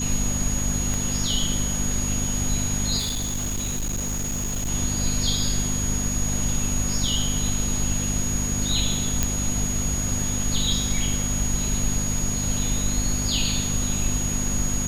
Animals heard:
Blue-headed Vireo, Eastern Wood pewee